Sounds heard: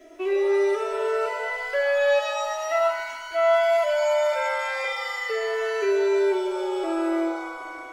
wind instrument and woodwind instrument, musical instrument, music